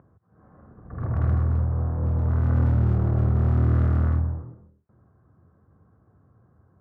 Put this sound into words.
Hell's Barn door
A big barn's door opening
big, hell, muffle, old, raspy, scrape, screetch, wood